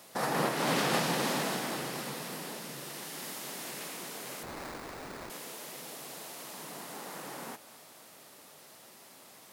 Atlantic waves at sandy beach , ondas do mar na praia, Wellen am Strand
Just waves at the beach.
waves, surf, seaside, wave, Sand, Stereo, shore, breaking-waves, coast, Strand, water, Wellen, ondas, Atlantik, Sandstrand, areia, atlantic, praia, sea, ocean, beach